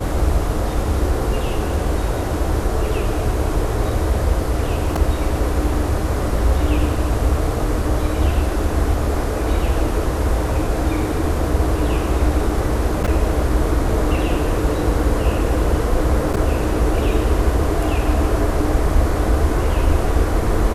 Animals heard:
American Robin